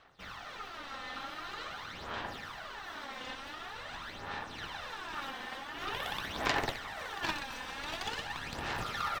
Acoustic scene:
residential area